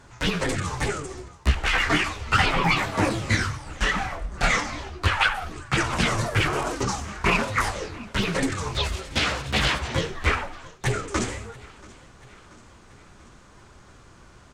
lazer gun battle
this gun battle will be GREAT for those fights that need that STRWRS touch. Made using fl studio plugins so load up and Keep Your Head Down
lazers, weapons